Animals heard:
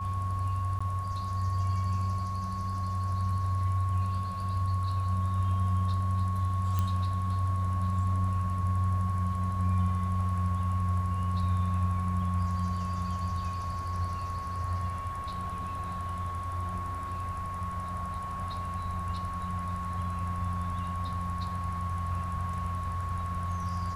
Common Grackle, Red-winged Blackbird, Swamp Sparrow